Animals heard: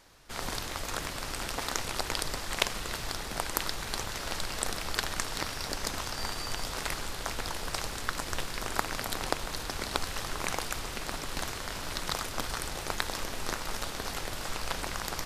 Black-throated Green Warbler